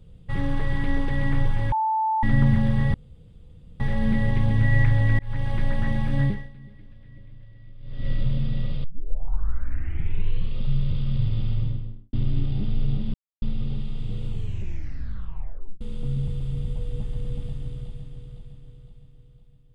Atmospheric rhythmic mix of synth and wind sounds. Part of my Atmospheres and Soundscapes pack which consists of sounds designed for use in music projects or as backgrounds intros and soundscapes for film and games.
ambience, atmosphere, cinematic, electro, electronic, music, processed, rhythm, synth, wind